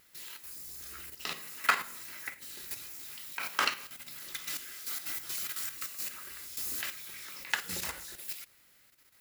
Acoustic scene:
restroom